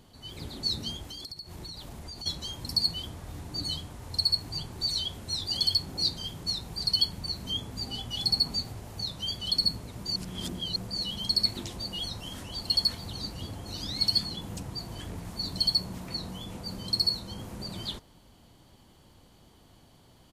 The sound of crickets and goldfinches in the sunflowers in late summer.
ambiance, birds, car, crickets, field-recording, goldfinch, insects, nature, summer, sunflowers